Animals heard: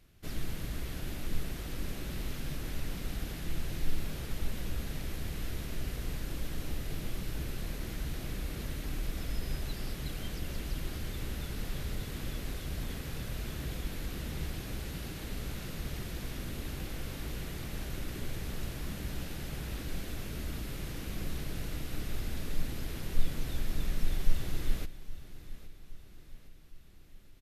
American Pipit, White-crowned Sparrow